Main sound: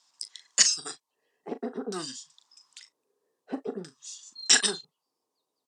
throat clearing